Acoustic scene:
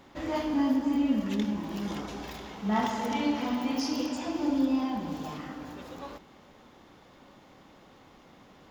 crowded indoor